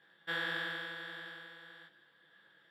fdbck50xf49delay6ms
A 6 ms delay effect with strong feedback and applied to the sound of snapping ones fingers once.
cross, delay, echo, feedback, synthetic